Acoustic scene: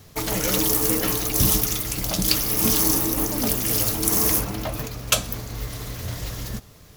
kitchen